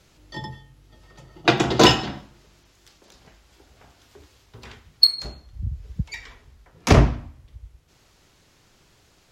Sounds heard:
cutlery dishes, door open close, microwave